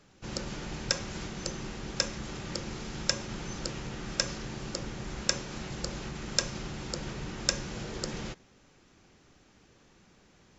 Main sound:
valve